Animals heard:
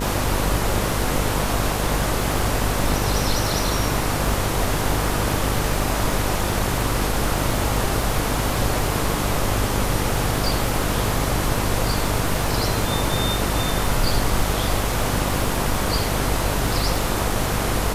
Dusky Flycatcher, MacGillivray's Warbler, Mountain Chickadee